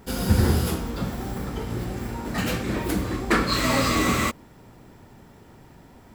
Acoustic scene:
cafe